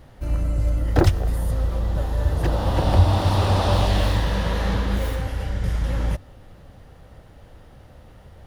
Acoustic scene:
car